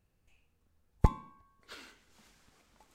Spade Hitting Head
A spade hitting someones head.